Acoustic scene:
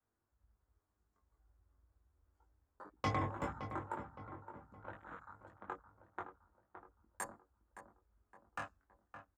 kitchen